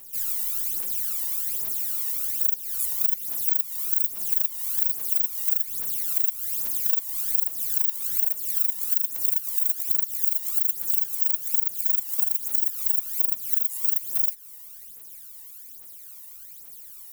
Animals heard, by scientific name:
Platycleis albopunctata